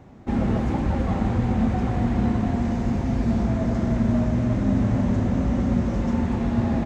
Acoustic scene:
subway